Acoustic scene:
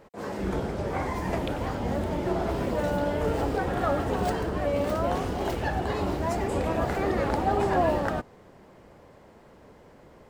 crowded indoor